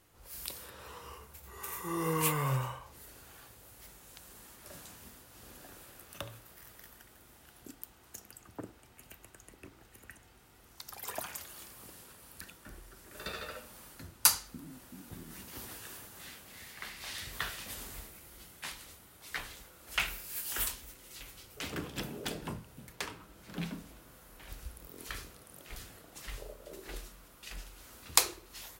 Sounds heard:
footsteps, light switch, window open close